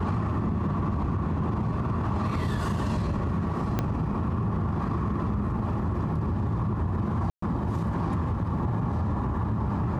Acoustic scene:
car